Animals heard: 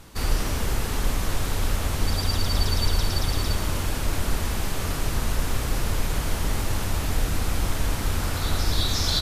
Black-throated Green Warbler, Dark-eyed Junco, Ovenbird